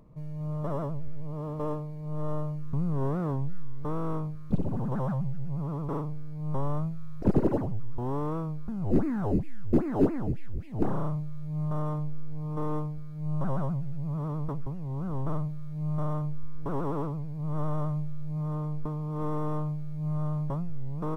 3-4 Drunk Lfo
Analog, DIY, Modular